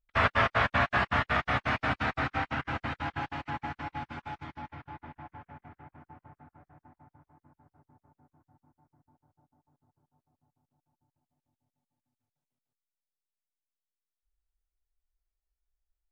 Take Off mono
the spaceship has left the planet.